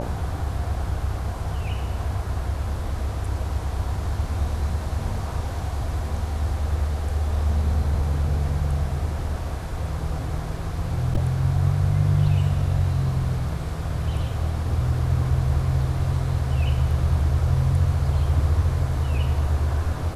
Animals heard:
Baltimore Oriole, Red-eyed Vireo